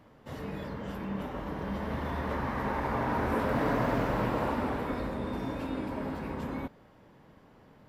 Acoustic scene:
street